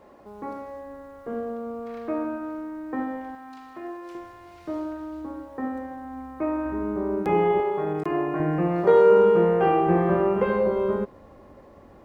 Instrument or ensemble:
solo piano